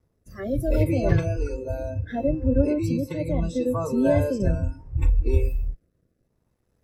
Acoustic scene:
car